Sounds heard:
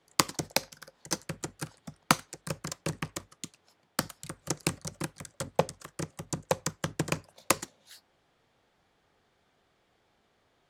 computer keyboard, typing, domestic sounds and home sounds